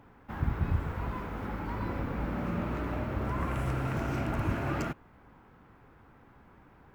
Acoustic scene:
street